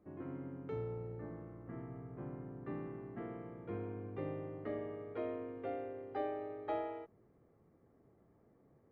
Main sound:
piano